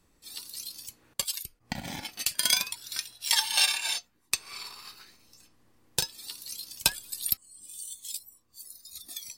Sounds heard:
cutlery and silverware, domestic sounds and home sounds